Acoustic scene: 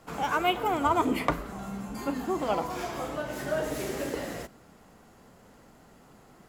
cafe